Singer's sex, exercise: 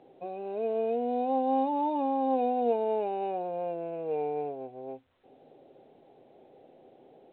male, scales